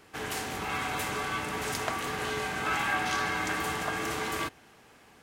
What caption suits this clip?
churchbells pealing on a rainy day. Senns MKH60 + MKH30 into Shure FP24 preamp and Edirol R09 recorder